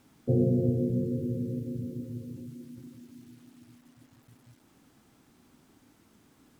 timpano, 64 cm diameter, tuned approximately to B.
played with a yarn mallet, about 1/4 of the distance from the center to the edge of the drum head (nearer the center).